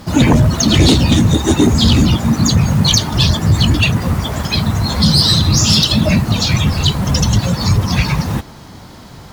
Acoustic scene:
park